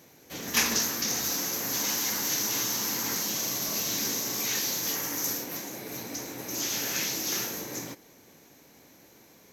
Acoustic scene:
restroom